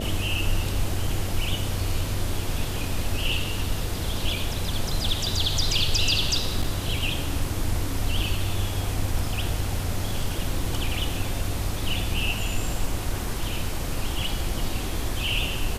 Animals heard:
Eastern Wood pewee, Ovenbird, Red-eyed Vireo, Veery